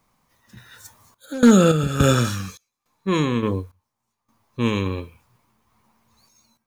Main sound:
sigh